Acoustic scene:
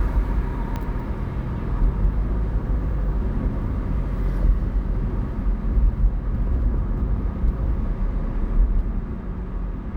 car